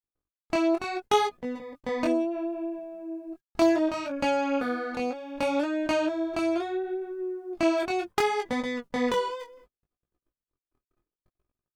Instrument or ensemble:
acoustic guitar